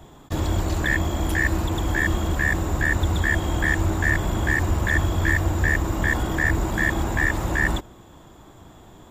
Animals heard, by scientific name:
Neocurtilla hexadactyla